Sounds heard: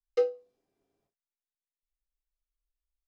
cowbell, bell